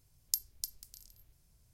Shell .22 Remington 01
A large pack with a nice variety of bullet shells landing on the ground. (Just for you action film people :D)
I would like to note, however, something went wrong acoustically when recording the big .30-06 shells dropping to the ground (I think my recorder was too close when they hit) and so they have some weird tones going on in there. Aside from that, the endings of those files are relatively usable. If anyone can explain to me what went on technically, I would appreciate that as well.
All shells were dropped onto clean concrete in a closed environment, as to maintain the best possible quality level. (I had film work in mind when creating these.)